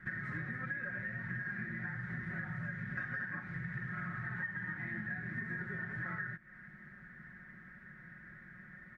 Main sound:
speech